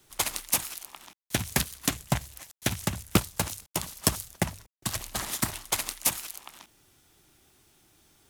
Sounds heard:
run